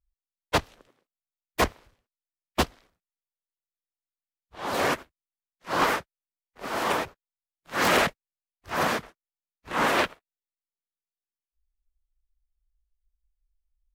Footsteps Mountain Boots Wet Sand Sequence Mono
Footsteps sequence on Wet Sand - Mountain Boots - Walk (x24) // Run (Sequence) // Jump (x5) // Scuff (x7) // Scrape (x6) //
Gear : Rode NTG4+
boot, boots, feet, foley, foot, footstep, footsteps, jump, land, mountain, run, running, sand, scrape, scuff, shoe, shoes, sprint, step, steps, walk, walking, wet